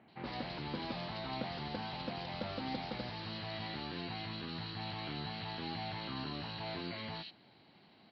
heavy metal (looping)
action, adventure, boss, fast, free, guitar, heavy, loop, looping, loops, metal, music, rock, rythem, rythum, soundtrack, space, synth, synthetic, teaser, thrash, trailer, virtual